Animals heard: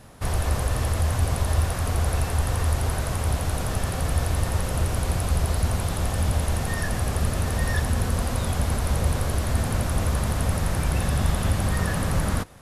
Blue Jay